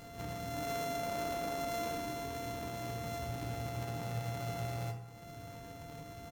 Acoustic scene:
elevator